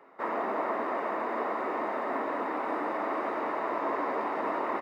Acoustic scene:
street